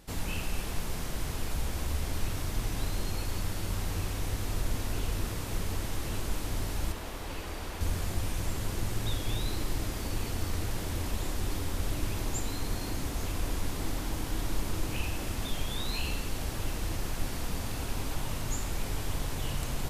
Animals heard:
Black-capped Chickadee, Black-throated Green Warbler, Eastern Wood pewee, Great Crested Flycatcher